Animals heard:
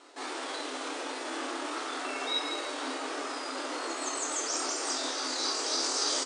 Black-capped Chickadee, Chestnut-sided Warbler, Ovenbird, Wood Thrush